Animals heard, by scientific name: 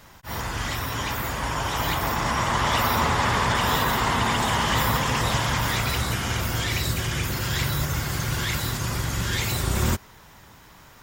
Meimuna opalifera